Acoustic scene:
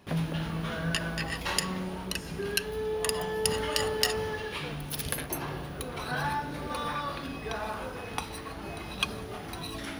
restaurant